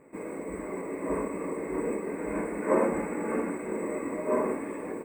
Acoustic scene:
elevator